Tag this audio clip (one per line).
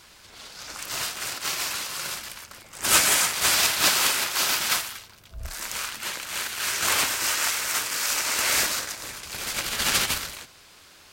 bag-sounds
crackling-sounds
crinkling-sounds
OWI
plastic-bag-crackling-sounds
plastic-bag-crinkling-sounds
plastic-sounds